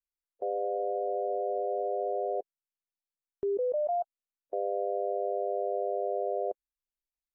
A major chord + minor 7th with following samples (listed in order):
An equal tempered arpeggio
The matching equal tempered chord
An arpeggio with just intonation
The matching chord with just intontation
chord, equal-tempered, intonation, just, m7, minor-seventh, tuning